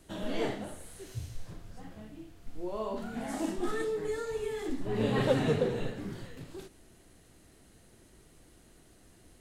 small group laugh 5
A group of about twenty people laughing during a presentation.Recorded from behind the audience using the Zoom H4 on-board microphones.
audience, dry, female, field-recording, funny, group, laugh, male